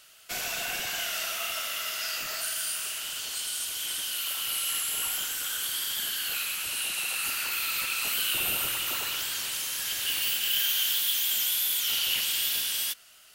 This sample is part of the "Space Drone 2" sample pack. 5 minutes of pure ambient space drone. Mainly higher frequencies.